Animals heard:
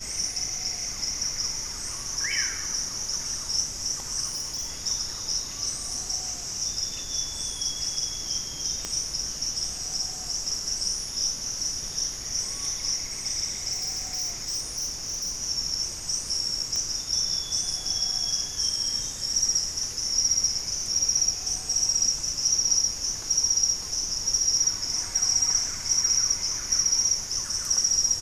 Amazonian Grosbeak, Cinnamon-rumped Foliage-gleaner, Olivaceous Woodcreeper, Plumbeous Antbird, Screaming Piha, Thrush-like Wren